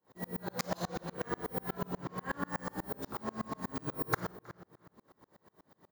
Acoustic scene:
cafe